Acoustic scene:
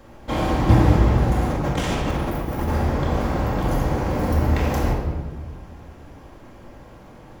subway station